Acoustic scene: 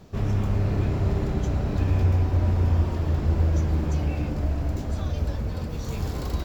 bus